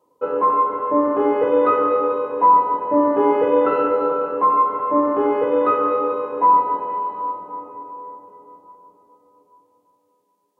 lonely piano2 60bpm
pad, piano, background-sound, instrumental, mood, atmosphere, ambient, background, scary, soundscape, drama, horror, chord, trailer, suspense, movie, dramatic, instrument, music, radio, spooky, dark, jingle, interlude, cinematic, film, loop, ambience